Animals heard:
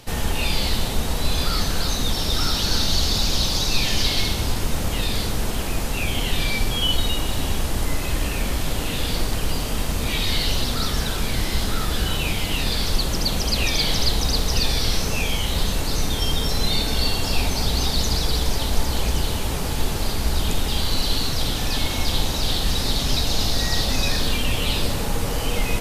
American Crow, Black-throated Blue Warbler, Chestnut-sided Warbler, Eastern Wood pewee, Hermit Thrush, Indigo Bunting, Ovenbird, Red-eyed Vireo, Wood Thrush